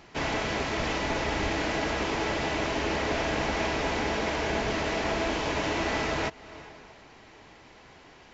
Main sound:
fan